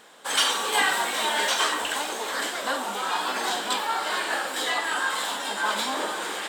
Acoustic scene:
restaurant